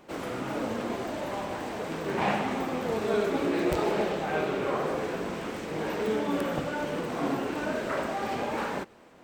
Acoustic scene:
subway station